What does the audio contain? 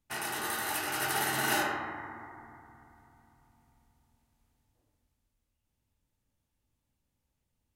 Kriselige Bedrohung
My "Falltuer Samplepack" deals with the mysterious sounds i recorded from the door to the loft of our appartement :O
The Recordings are made with a Tascam DR-05 in Stereo. I added a low- and hipass and some fadeouts to make the sounds more enjoyable but apart from that it's raw
haunted, mysterious, metall, dr-05, ghosts, atmospheric, trapdoor, dramatic, stereo, creepy, scary, spooky, phantom, tascam, dynamic